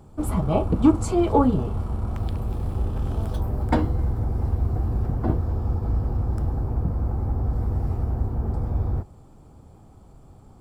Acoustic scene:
bus